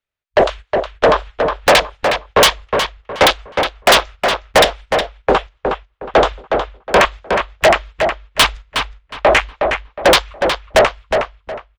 footsteps (Streety NR)
A cleaned version of Streety's Footstep file.I did not use the normal NR application (since that sometimes leaves a nasty phasing sound). I wanted to leave the footsteps as clean as possible, so I first put it through a NOISE GATE. Since the gate left a little hummy tail on the end of each step - I just selected the last part of each step and applied an aggressive -46db notch with a Paragraphic EQ between 125Hz and 250Hz. I wouldn't want to use that on the whole sound... just on the last bit of each one.I think it took care of most of it.SoundForge8
environmental-sounds-research, hard-surface